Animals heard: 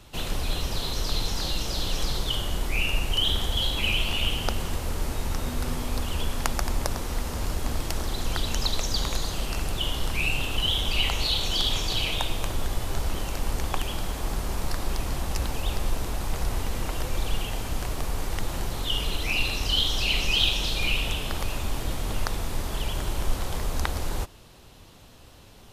Black-capped Chickadee, Ovenbird, Red-eyed Vireo, Scarlet Tanager